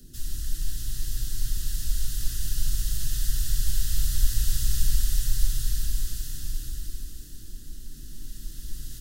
**Production
Made using only Audacity :
- Generate a red noise (amplitude 0.8)
- Apply different cross fade in and fade out a cross to partition the sound
- Apply an echo (delay 15, decreasing 0,5)
- And apply a grave effect (5)
**Typologie: Impulsion variée
**Morphologie :
Masse : son cannelé
Timbre harmonique : bersant, calme, paisible
Grain : le son parait rugueux, impression de matière
Allure : le son ne comporte pas de vibrato
Dynamique : l'attaque est douce, ouverture lente
Profil mélodique : variation serpentine